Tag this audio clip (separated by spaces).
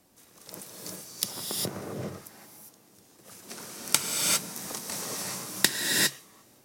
tree Ext wood-branch snap break field-recording foley